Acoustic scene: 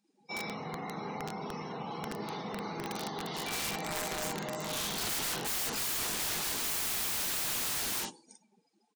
elevator